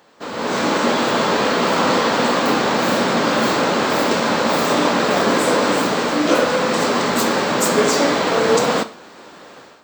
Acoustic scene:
subway station